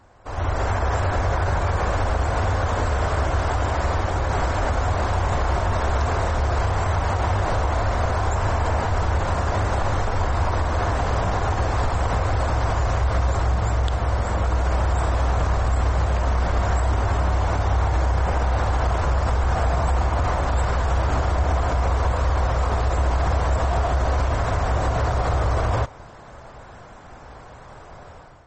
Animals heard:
Tufted Titmouse